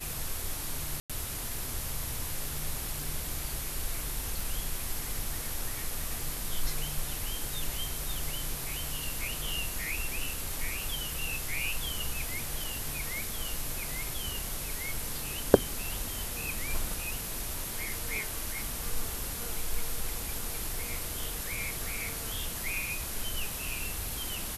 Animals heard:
Chinese Hwamei, Erckel's Francolin